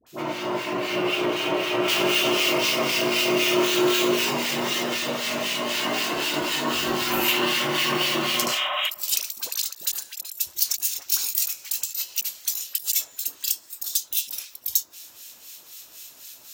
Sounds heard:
cutlery dishes, microwave